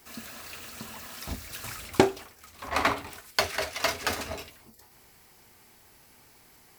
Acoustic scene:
kitchen